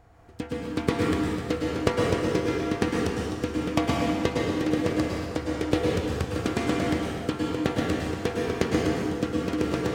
This is part of a set of drums and percussion recordings and loops.
Djembe 1 whole song recording - not entirely tight.
I felt like making my own recording of the drums on the song Jerusalema by Master KG.